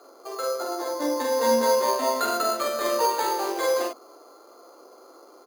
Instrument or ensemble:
solo piano